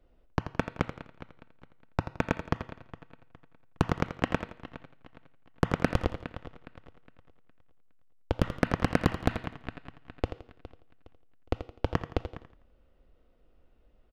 Fireworks (generated)
Sound similar to fireworks generated with LMMS.
game, pop, crackle, fireworks, pyrotechnics